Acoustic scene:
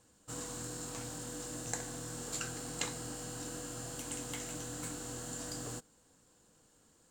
restroom